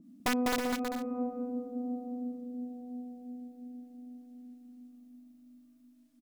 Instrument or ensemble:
dan tranh